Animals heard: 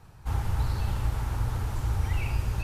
American Robin, Black-throated Green Warbler, Red-eyed Vireo